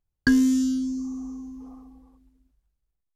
a sanza (or kalimba) multisampled with tiny metallic pieces that produce buzzs